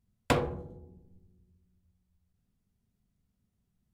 Scrap Tom (hard)
Tom made of metal scraps.
drum, junk, metallic, scrap, tom, toms